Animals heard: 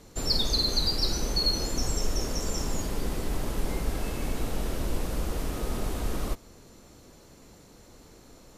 Hermit Thrush, Winter Wren, Yellow-rumped Warbler